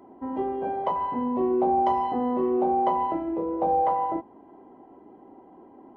Piano loops 050 octave up long loop 120 bpm
free, bpm, simplesamples, simple, reverb, Piano, music, 120, 120bpm, loop, samples